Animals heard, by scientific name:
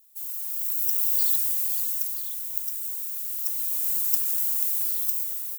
Saga hellenica